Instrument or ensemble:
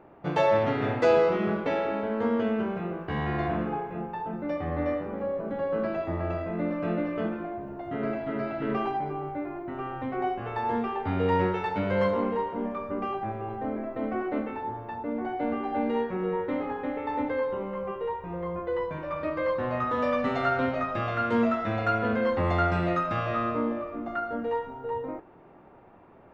solo piano